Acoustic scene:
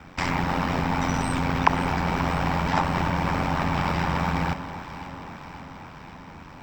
elevator